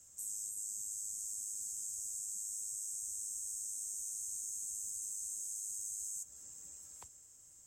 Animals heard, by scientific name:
Tibicina haematodes